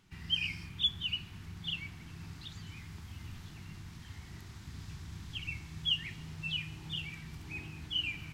Bird Calls in Backyard
this is a recording of a midwest backyard focusing on bird calls.
birdcalls, midwest, nature